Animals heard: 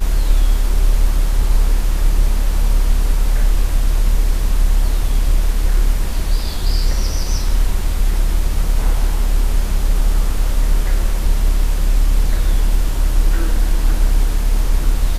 Northern Parula, Red-winged Blackbird